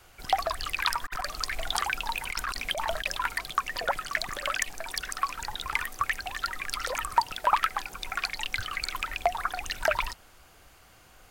national water 05
One in a series of recordings of a small stream that flows into the Colorado River somewhere deep in the Grand Canyon. This series is all the same stream but recorded in various places where the sound was different and interesting.
field-recording, noise, flow, river, loop, water, dribble, relaxation, ambient, trickle, relaxing, stream